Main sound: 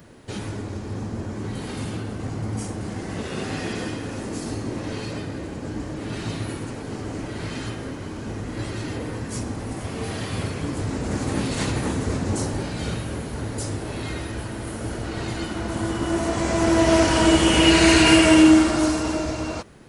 train